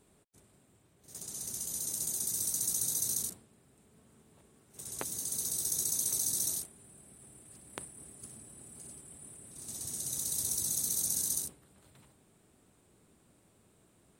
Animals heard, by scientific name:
Chorthippus biguttulus